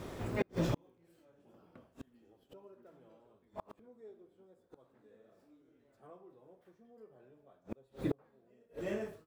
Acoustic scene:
restaurant